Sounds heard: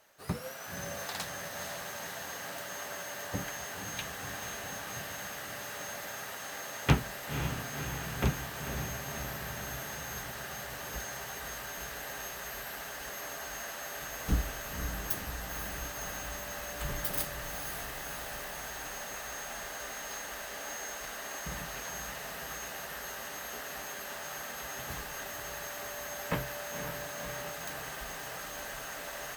vacuum cleaner, wardrobe drawer open close, window open close